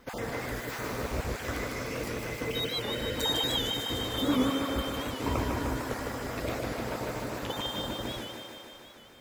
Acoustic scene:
subway station